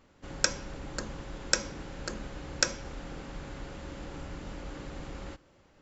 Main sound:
valve